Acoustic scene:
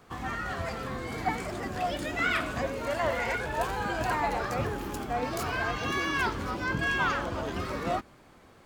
park